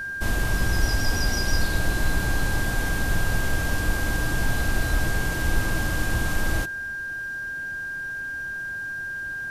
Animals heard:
Yellow-rumped Warbler